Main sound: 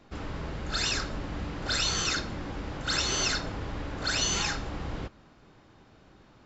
slide rail